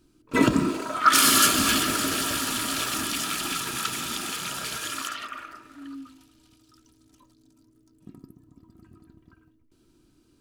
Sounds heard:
toilet flush, gurgling, domestic sounds and home sounds, water